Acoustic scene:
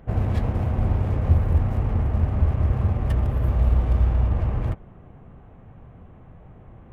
car